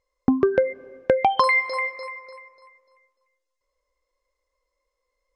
131659 bertrof game-sound-intro-to-game & 80921 justinbw buttonchime02up 7
chime, sounds, attention